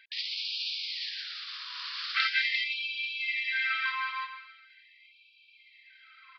A short jingle made with Cubase
circus, drumroll, fanfare, horns, tadaa, victory